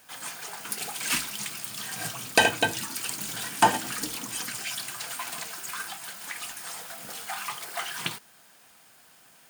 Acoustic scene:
kitchen